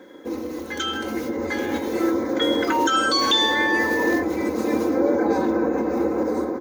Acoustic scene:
car